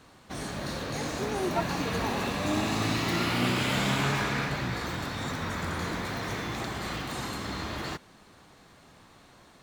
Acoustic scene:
street